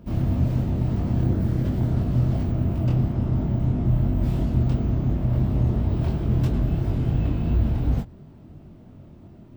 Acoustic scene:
bus